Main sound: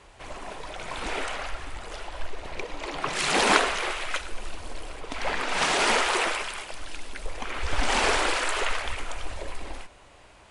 waves